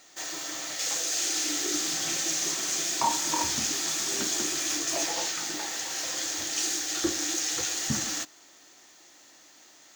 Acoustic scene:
restroom